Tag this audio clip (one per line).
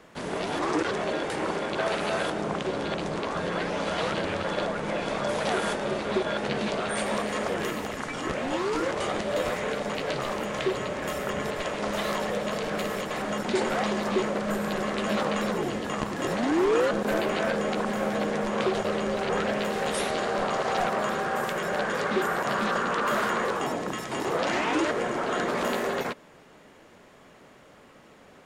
ambient
avantgarde
clicks
cuts
lo-fi
noise
processed